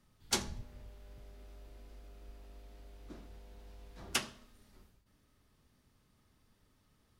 Ceramics kiln start and stop, with a couple of unwanted stomps.